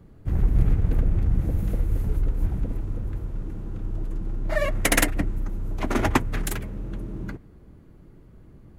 Geo Prizm interior takeoff and drive around 2
Geo Prizm - seatbelt click - keys turning - startup - back up - drive away - bumpy roads - keys rattling - thumping sounds
accelerating, binaural, car, car-engine, crappy, drive, engine, geo, inside, interior, nasty, old, rough, rugged, run-down, sound, startup